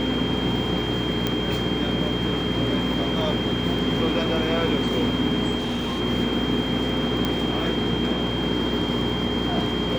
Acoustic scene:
subway station